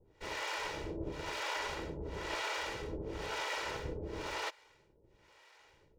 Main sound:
fan